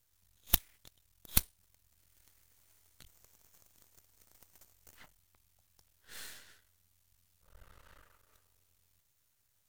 Lighting a cigarette
This is just me lighting a cigrette, taking a puff and blowing it out!
Enjoy!
big sized bic lighter, Marlboro gold cigarette
spark, tobacco, burning, ignition, cigarette, smoking, lighter